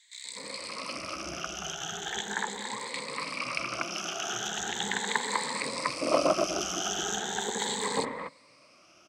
Brake Gravel Med Speed OS
Mountain Bike Braking on Gravel